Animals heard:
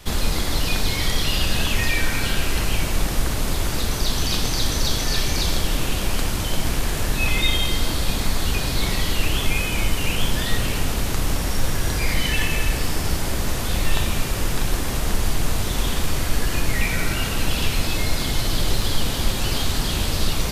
Black-throated Green Warbler, Ovenbird, Red-eyed Vireo, Rose-breasted Grosbeak, Wood Thrush